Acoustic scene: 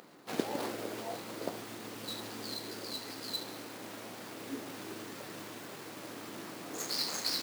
park